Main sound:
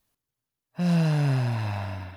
sigh